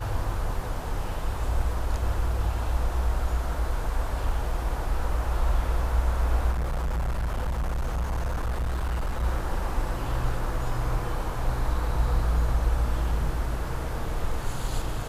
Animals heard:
Cedar Waxwing